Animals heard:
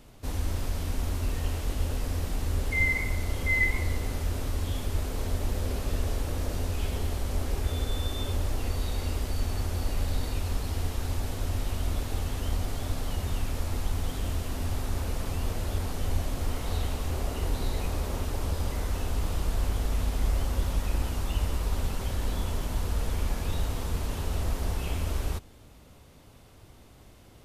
Blue Jay, Purple Finch, Red-eyed Vireo, White-throated Sparrow